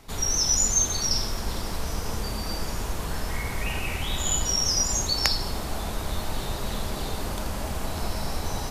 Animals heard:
Black-throated Green Warbler, Brown Creeper, Ovenbird, Swainson's Thrush